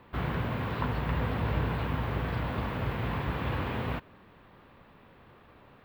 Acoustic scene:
residential area